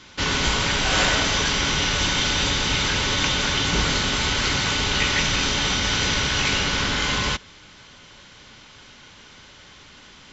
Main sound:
pump